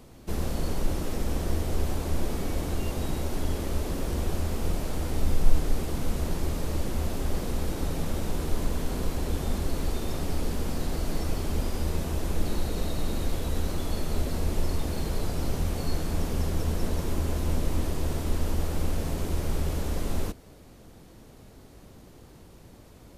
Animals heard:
Hermit Thrush, Winter Wren